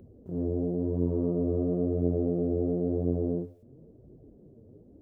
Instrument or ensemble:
bass tuba